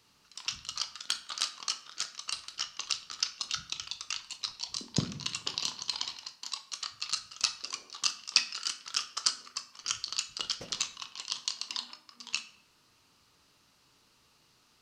Nutshake WET
This is me shaking 5 hazelnuts in my hands. Sounds a bit like dice. There is a unprocessed version of this recording as well.